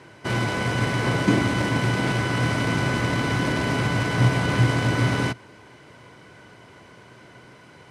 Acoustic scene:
elevator